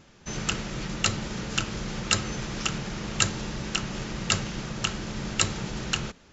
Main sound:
valve